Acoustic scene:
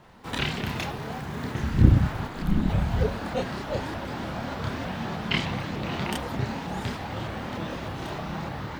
residential area